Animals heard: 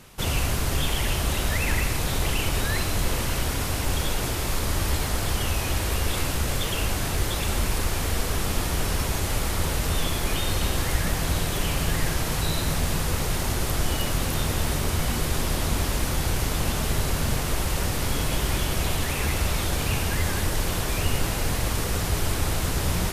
Black-headed Grosbeak, Hermit Thrush, Western Tanager